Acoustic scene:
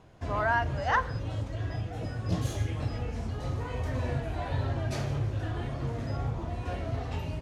restaurant